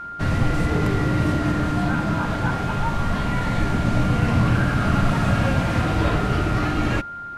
Theme Park Terra Mittica Benidorm
Recorded at around 4pm sat down with a Zoom H5, no processing although cut using Garage band. The ride : THE FURY OF TRITON can be heard in the background
Alicante, Ambiant, Benedorm, Spain, Terra-Mitica, Theme-Park